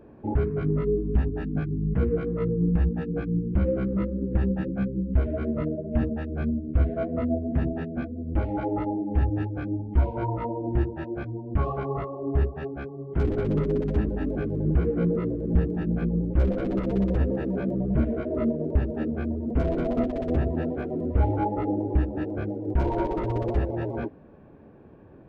Dark loop
You can use this loop for any of your needs. Enjoy. Created in JummBox/BeepBox.
music, tension, background, film, sample, game, atmosphere, drama, melody, movie, loop, ambient, soundtrack, dramatic, ambience, suspense, dark